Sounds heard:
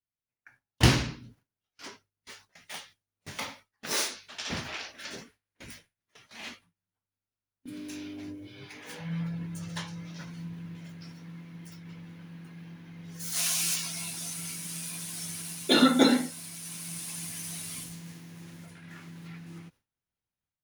footsteps, microwave, running water, window open close